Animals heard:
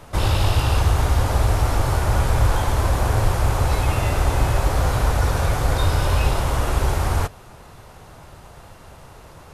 Canada Goose, Red-winged Blackbird, Wood Thrush